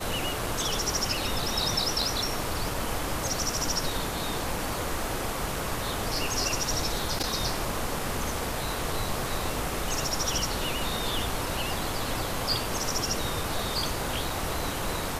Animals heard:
Dusky Flycatcher, Fox Sparrow, MacGillivray's Warbler, Mountain Chickadee, Mountain Quail, Western Tanager